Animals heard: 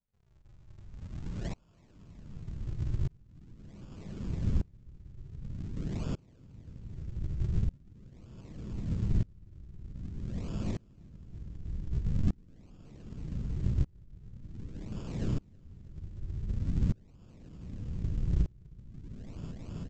American Robin, Gray Catbird, Red-winged Blackbird